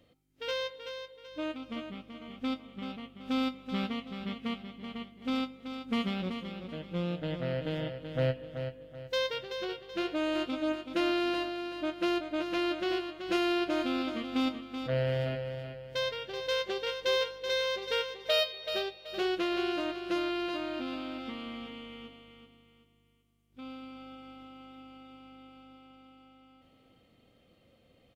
trumpet game over baby
gameover, jazzsaxophone, saxophone, street, saxofoon